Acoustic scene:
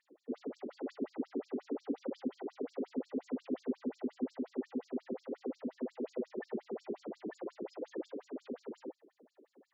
bus